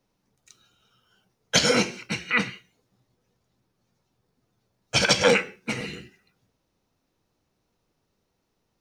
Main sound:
throat clearing